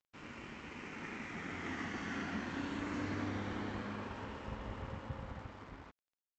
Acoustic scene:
street